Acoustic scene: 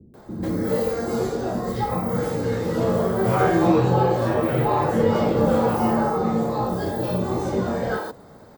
crowded indoor